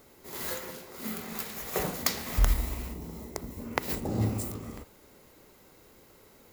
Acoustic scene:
elevator